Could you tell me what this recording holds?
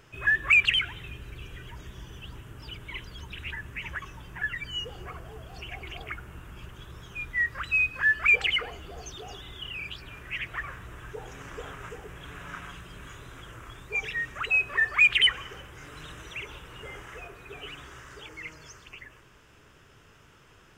Western Meadowlark 17feb06
sturnella-neglecta, western-meadowlark